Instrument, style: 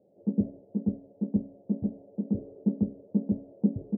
drum kit, rock